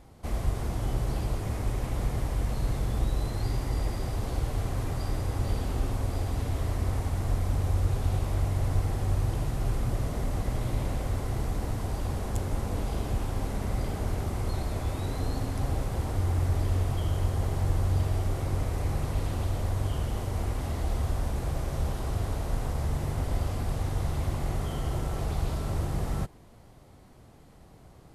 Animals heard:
American Robin, Eastern Wood-Pewee